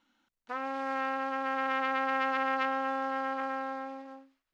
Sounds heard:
trumpet, brass instrument, musical instrument, music